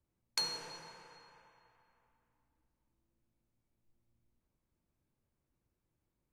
Here's one from a series of 'clang' sounds, great for impact moments in trailers & commercials, or to layer up with other sounds. They are somewhat high-pitch, so they might mix well with low frequency drums and impact sounds.
Recorded with Tascam DR-40 built-in-mics, by hitting a railing with a pipe in a stairwell and adding a little bit more reverb in DAW.
clang, hit, impact, steel